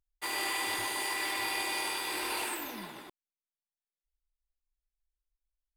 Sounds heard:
domestic sounds and home sounds